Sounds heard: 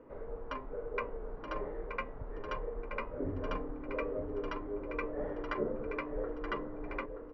clock, mechanisms